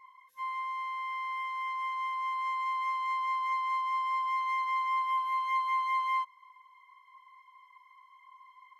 One-shot from Versilian Studios Chamber Orchestra 2: Community Edition sampling project.
Instrument family: Woodwinds
Instrument: Flute
Articulation: expressive sustain
Note: C6
Midi note: 84
Midi velocity (center): 31
Microphone: 2x Rode NT1-A spaced pair
Performer: Linda Dallimore